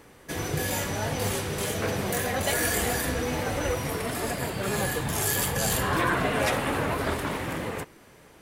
caminando por la calle
caminando por calle poco transitada. Walking for a small street.